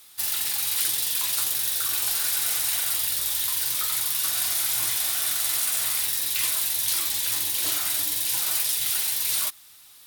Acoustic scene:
restroom